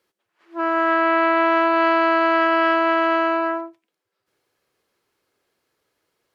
Part of the Good-sounds dataset of monophonic instrumental sounds.
instrument::trumpet
note::E
octave::4
midi note::52
good-sounds-id::2859
E4, good-sounds, multisample, neumann-U87, single-note, trumpet